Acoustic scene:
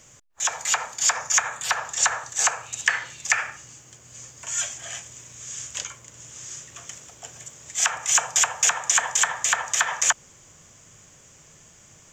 kitchen